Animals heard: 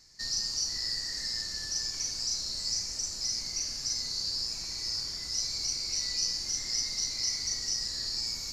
Black-faced Antthrush, Hauxwell's Thrush, unidentified bird